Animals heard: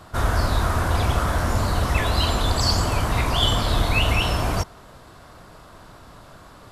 Gray Catbird